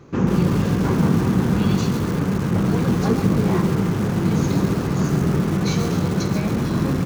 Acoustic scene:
subway